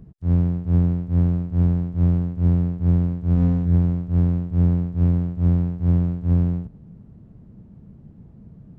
my bass audiosample, 120 to 140 bmp
electronica, trance, acid, dance, bass